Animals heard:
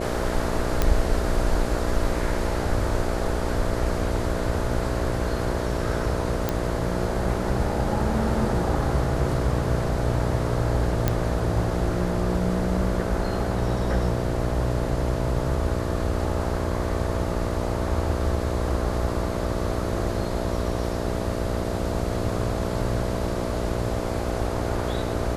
Eastern Towhee